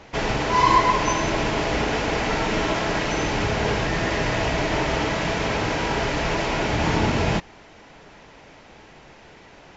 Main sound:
fan